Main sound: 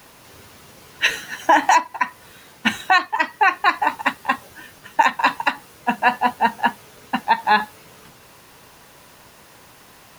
laughter